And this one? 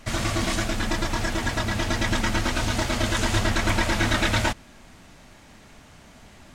A boat with a machine is coming to spread net for fishing. Stereo recording. A Sony Handycam HDR-SR12 has been used. The sound is unprocessed and was recorder in Greece, somewhere in Peloponnese.
boat, boat-with-machine, fishing